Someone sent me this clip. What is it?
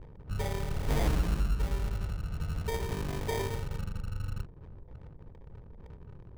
Battub Clanking v2
made of two Sounds:
1.Hitting bathtub inside and outside with my Fist, recorded with a ultra cheap microphone Unit of my MP3 Player.
2. Simple Synth
+ Reverb
bathtub, eerie, metallic, clanking